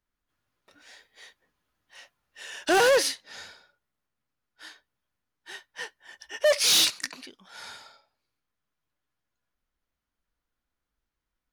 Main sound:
sneeze